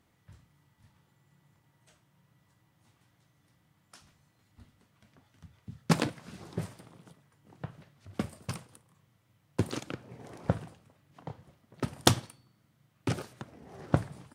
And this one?
Luggage Movement Foley
Handling sounds of a suitcase
suitcase, movement, foley, handling, moving, luggage